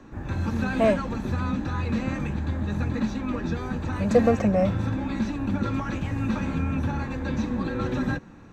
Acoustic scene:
car